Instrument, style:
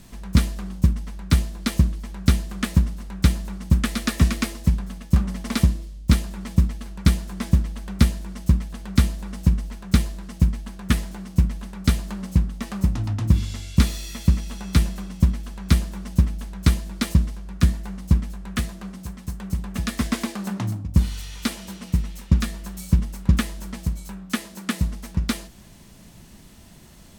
drum kit, rock